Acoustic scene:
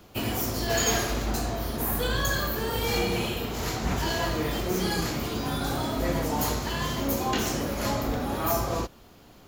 cafe